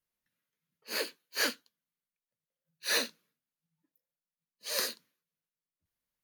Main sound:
sniff